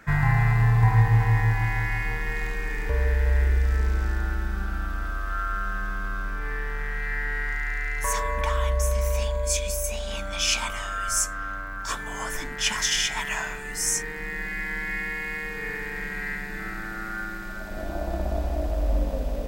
Already here...
Track I did on FLStudio.
Attribrutions:
I mostly do music,but have made some pretty bizzare soundscapes.
Creepy, ect, Horror, Scary